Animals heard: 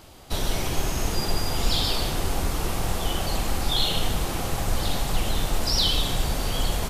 Black-throated Green Warbler, Blue-headed Vireo, Red-eyed Vireo